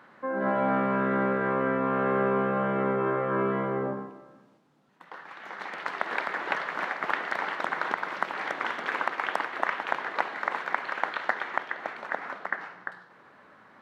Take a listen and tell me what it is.
concert church yard
We attended a classic concert in a garden of a church, I believe it was in Dordrecht.
church, classic, concert, garden, music, outside